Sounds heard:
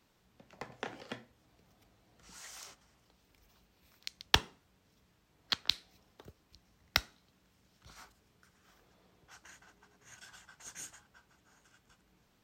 cutlery dishes, keychain, light switch